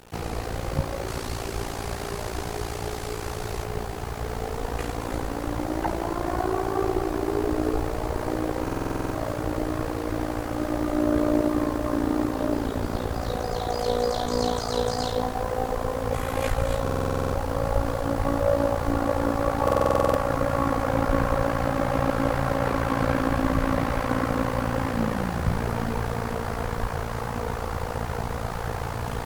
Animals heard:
Ovenbird